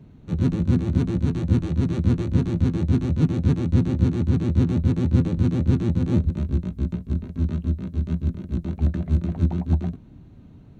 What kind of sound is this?
Alien message capture
Message from space captured. Language not understood. Someone sending disturbing noise.
fantasy, mystery, space